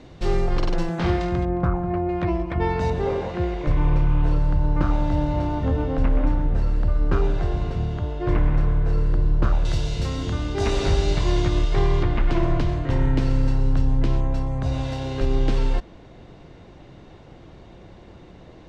A Smooth RnB Jazz Fusion Loop cut from one of my original compositions. 104 BPM ~ Zoom R8, Ibenez Guitar, LTD Bass, Yamaha PSR463 Synth.